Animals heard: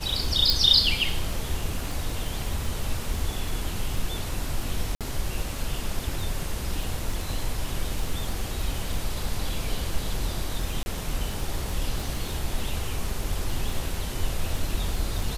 Blue Jay, Chestnut-sided Warbler, Mourning Warbler, Red-eyed Vireo